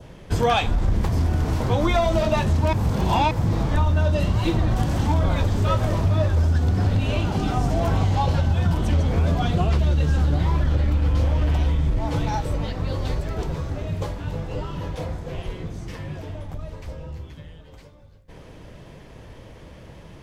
Street Noise w preacher
Street preacher in Richmond, Virginia. Mentions 1940s Germany, fades out into street band.
street, preacher, richmond